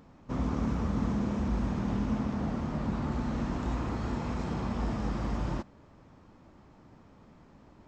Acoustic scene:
residential area